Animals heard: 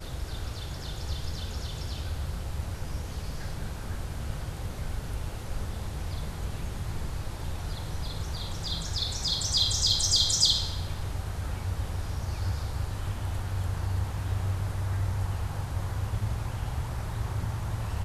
Ovenbird